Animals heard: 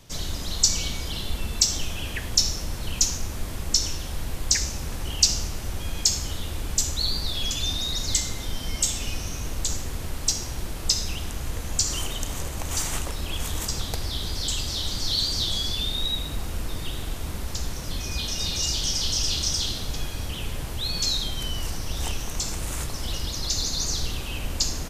Black-throated Blue Warbler, Chestnut-sided Warbler, Eastern Chipmunk, Eastern Wood pewee, Hermit Thrush, Ovenbird, Red-eyed Vireo